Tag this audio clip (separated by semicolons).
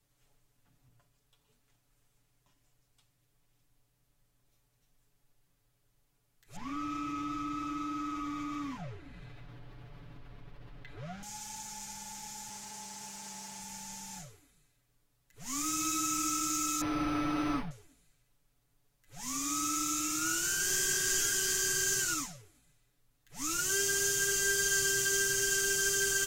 flying; mini; off; quadcopter; wind